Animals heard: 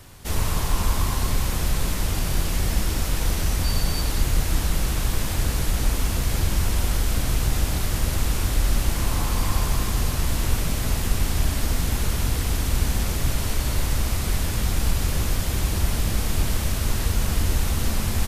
Black-throated Green Warbler, Hairy Woodpecker